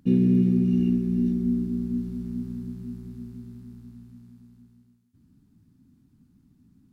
String 5 of an old beat up found in my closet.